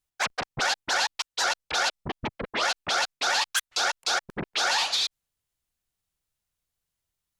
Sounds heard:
scratching (performance technique), musical instrument, music